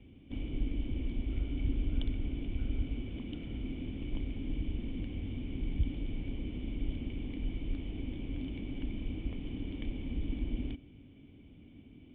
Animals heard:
American Crow